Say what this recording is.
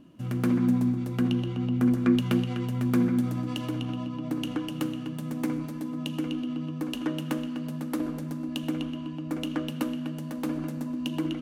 Jungle tribal hut - Jungle Cinematic Tribal Drums Cajon Synth Atmo Music Background Drama
Tribal, Cajon, Ambient, Music, Cinematic